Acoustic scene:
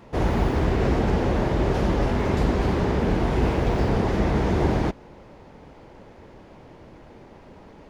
subway station